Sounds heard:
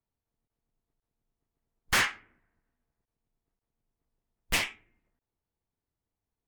explosion